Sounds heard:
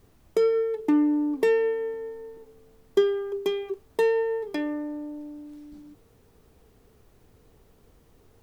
plucked string instrument, musical instrument, music